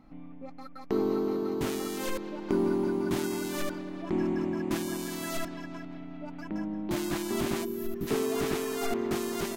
Horribly distorted horn sound